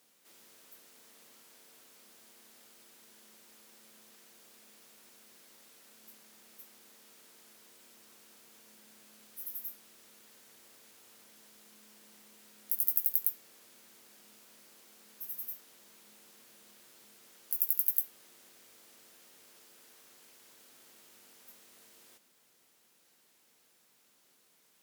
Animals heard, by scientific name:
Ducetia japonica